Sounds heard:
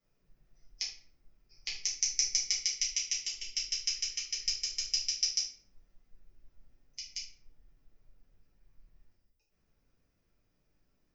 scissors, domestic sounds and home sounds